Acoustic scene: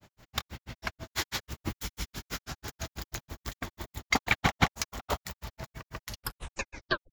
park